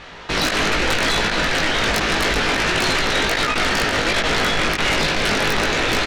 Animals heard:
Iiwi